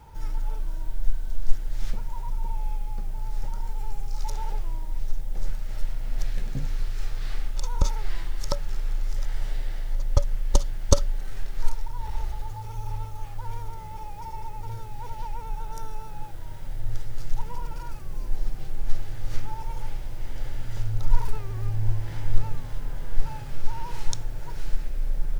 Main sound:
mosquito